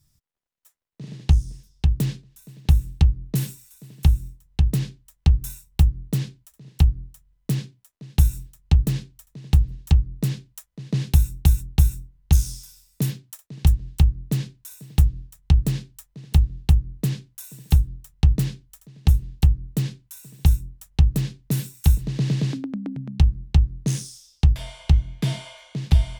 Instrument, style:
drum kit, rock